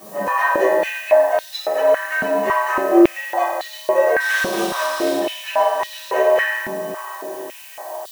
130BPM
Ebm
16 beats
Logic, Synth, Sculpture